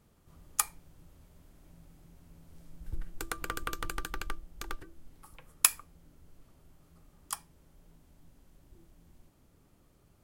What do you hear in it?
clicks lamp
clicks, lamp, switch